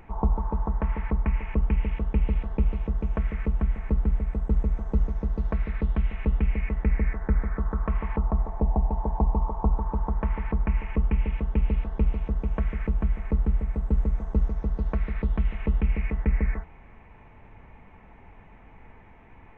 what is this
102 space gasps
This is a break I made to layer over my breaks at 102bpm. It was created in free tracker Jeskola Buzz using VST instrument, Alchemy, Multiloop2-Move Knob 1. This is NOT a looped sample from the instrument, I created it using the tracker, then applied an Ohm Boys Delay effect. Sounds great over the breaks at 102. Enjoy :)
102, 102-bpm, 102bpm, alchemy, alien, atmosphere, atmospheric, bass, frequency, gasps, infoatstezzerdotcom, knob1, line, noise, padding, sequence, space, vocal